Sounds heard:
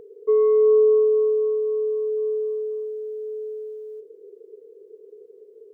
chink and clink, glass